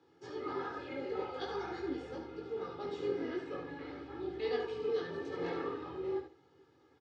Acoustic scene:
cafe